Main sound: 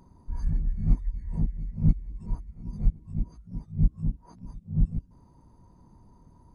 violin